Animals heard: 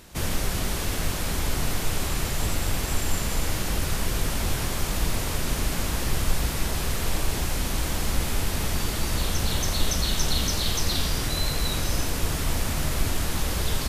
Black-throated Green Warbler, Ovenbird, Unknown